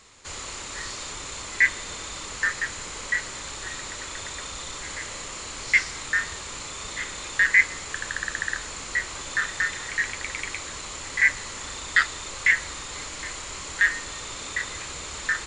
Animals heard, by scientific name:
Boana bischoffi